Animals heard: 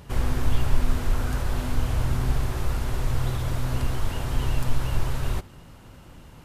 Tufted Titmouse